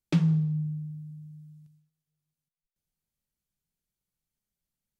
High Tom Of God Wet 008
pack, tom, drumset, kit, set, realistic, high, drum